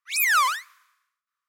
Moon Fauna - 136
Some synthetic animal vocalizations for you. Hop on your pitch bend wheel and make them even stranger. Distort them and freak out your neighbors.
alien, sfx, sci-fi, fauna, animal, synthetic, sound-effect, vocalization, creature